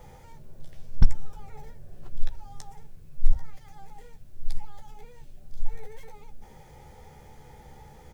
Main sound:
mosquito